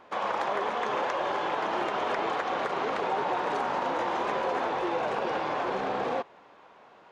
baseball sounds
This is a long track from a baseball game taken in 2008. There are several different typical professional baseball crowd sounds.
baseball, crowd, stadium, noises, crowds, ballpark